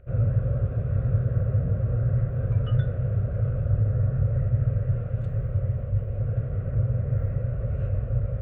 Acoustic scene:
car